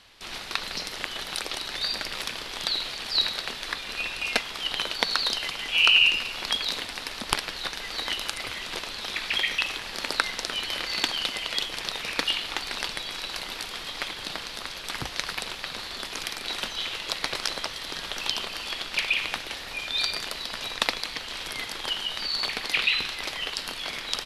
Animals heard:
Apapane, Iiwi, Omao